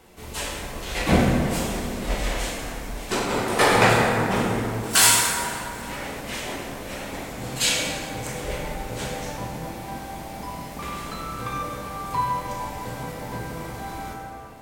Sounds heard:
phone ringing, window open close